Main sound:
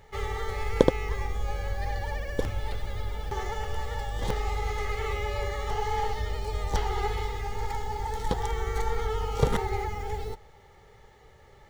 mosquito